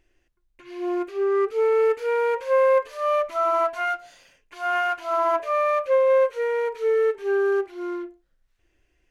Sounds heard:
wind instrument and woodwind instrument, musical instrument, music